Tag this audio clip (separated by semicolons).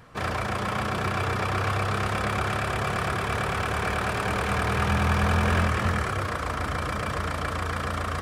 car; cars; city; clunk; diesel; drive; driving; effect; engine; golf; malfunction; mechanical; noise; problem; road; sound; street; traffic; vehicle; volkswagen